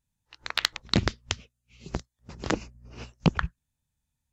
The sounds of bones cracking, and/or breaking.